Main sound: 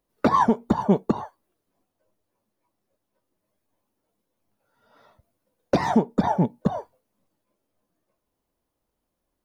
cough